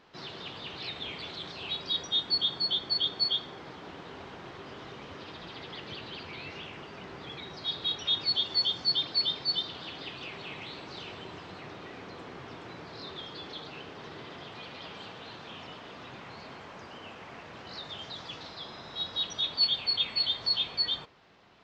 180510-bird Sokolec
10.05.2018: around 11.00 a.m. Field recording made in the meadow located in front of the European House of Youth Meetings in Sokolec (Lower Silesia, Poland). Sunny but windy weather, some road noises. No processing, recorder zoom h4n with internal mics.